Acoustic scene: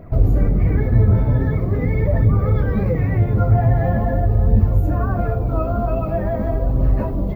car